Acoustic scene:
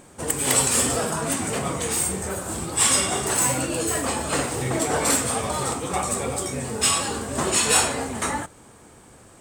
restaurant